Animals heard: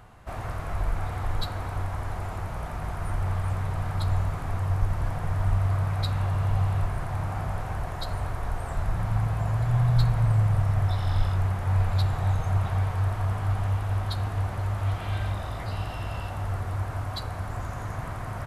Red-winged Blackbird, Tufted Titmouse